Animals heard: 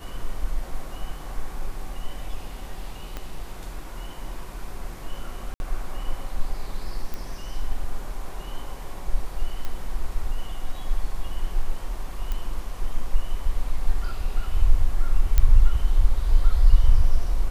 American Crow, Hermit Thrush, Northern Parula, Red-winged Blackbird